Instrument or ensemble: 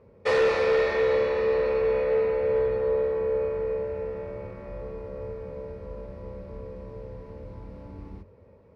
clash cymbals